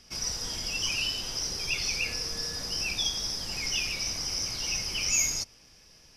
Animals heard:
Black-billed Thrush, Buff-throated Saltator, White-winged Becard